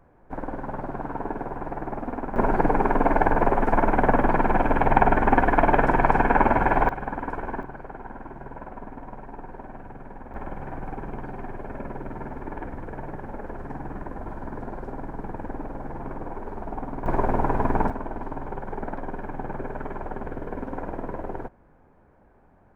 police helicopter hovering in distance with dogs barking